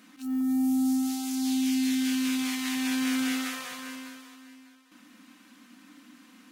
Analog lead
From a Minimoog